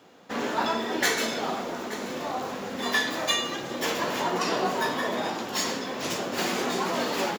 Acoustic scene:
crowded indoor